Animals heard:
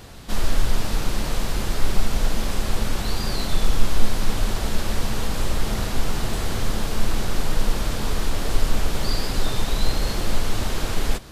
Eastern Wood pewee